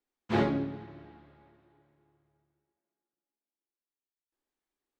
A lot of effort and time goes into making these sounds.
A string hit you might hear during a dramatic moment in a movie, show or video game. Or a radio play? Or a podcast? YOU DECIDE!
Produced with Garageband.